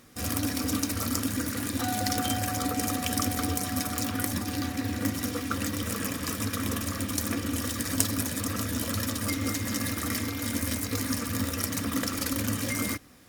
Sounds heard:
bell ringing, phone ringing, running water